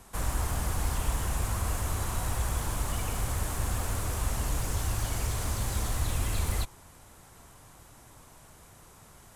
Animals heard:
Northern Cardinal